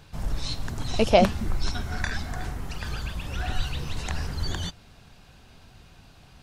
Recorded on an MP3 player using the voice recorder. Recorded at the Concord RSL Women's Bowling Club on a Sunday. Sound of two bowls hitting each other.